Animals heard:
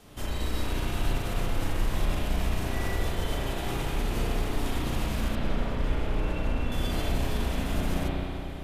Hermit Thrush, Red-eyed Vireo